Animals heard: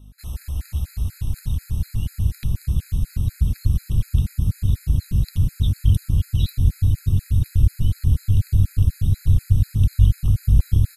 Eurasian Skylark, Hawaii Amakihi